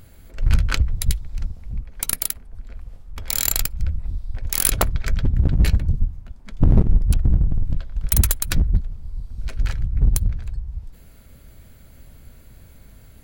A rachet on a bolt on a car engine. Outdoors. Recorded on Zoom H2